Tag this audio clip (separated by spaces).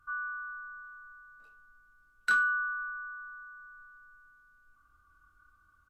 doors bell